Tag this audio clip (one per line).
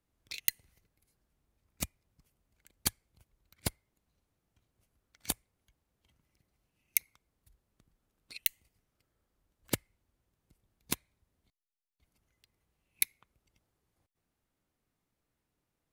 close-up
lighter
mechero
zippo